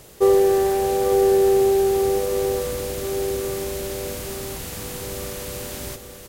Tape Piano 19
Lo-fi tape samples at your disposal.
collab-2, Jordan-Mills, lo-fi, lofi, mojomills, piano, tape, vintage